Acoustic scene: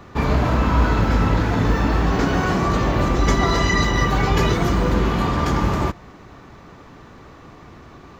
street